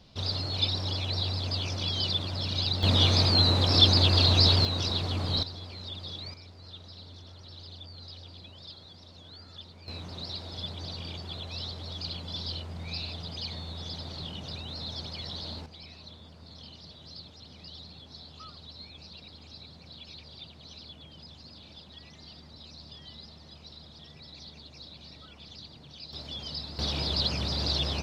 07.Morning-at-Pwll-Caerog
Recording on the Pwll Caerog campsite in the morning, during the summer.
birdsong, field, field-recording, sparrows